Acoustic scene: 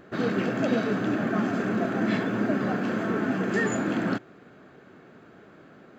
residential area